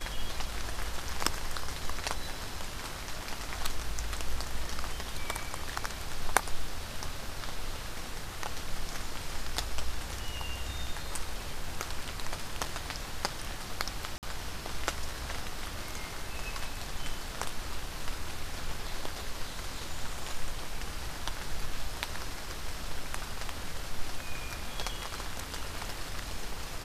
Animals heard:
Blackburnian Warbler, Hermit Thrush